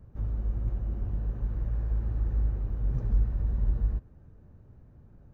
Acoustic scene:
car